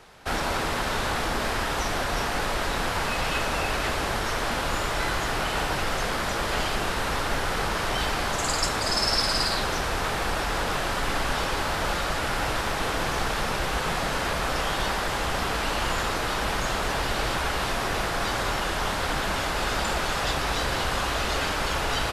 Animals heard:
Rufous-tailed Hummingbird